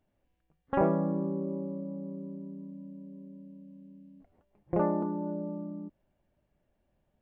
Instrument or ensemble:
electric guitar